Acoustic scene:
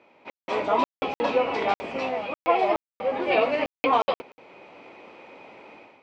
crowded indoor